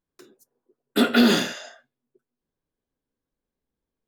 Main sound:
throat clearing